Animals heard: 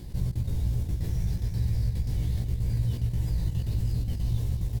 American Crow, Northern Cardinal